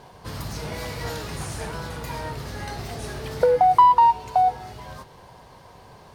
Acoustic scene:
restaurant